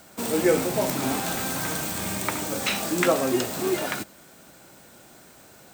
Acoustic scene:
restaurant